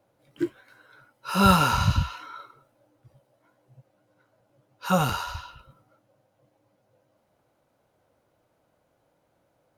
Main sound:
sigh